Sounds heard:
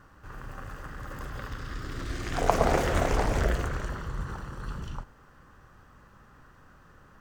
vehicle